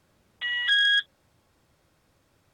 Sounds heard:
alarm